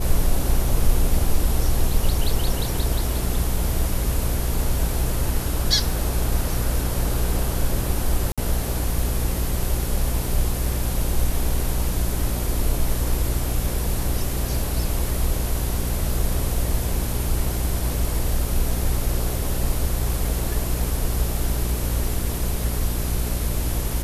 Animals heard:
Hawaii Amakihi